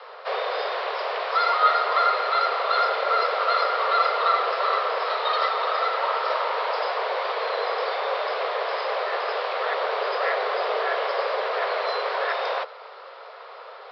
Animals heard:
Canada Goose, Mallard